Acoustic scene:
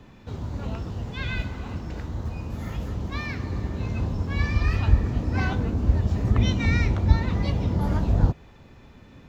residential area